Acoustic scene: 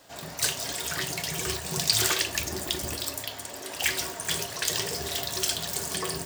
restroom